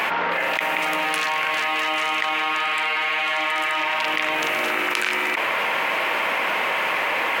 Dark Myst Crime Detective Poirot Scherlock Scary Sad Mood Atmo Amb Soundscape Cinematic Surround